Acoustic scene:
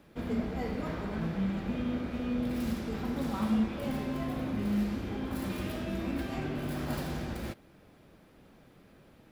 cafe